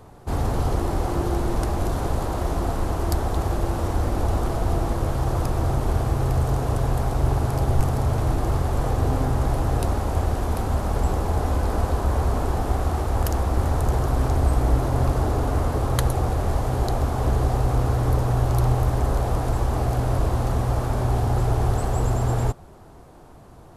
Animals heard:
Black-capped Chickadee